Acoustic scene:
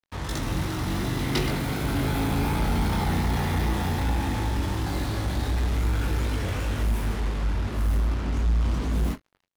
residential area